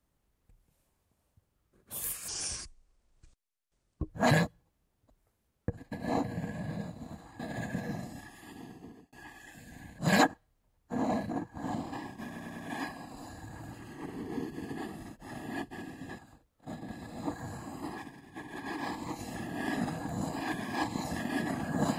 rascando madera 2
a, close-up, madera, rascar, scrap, u, wood